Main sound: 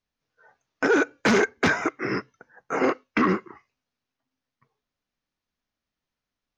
throat clearing